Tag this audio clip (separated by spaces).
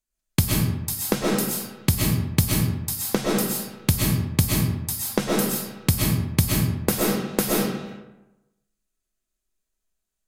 04 04-04 4 4-4 drum full kit pattern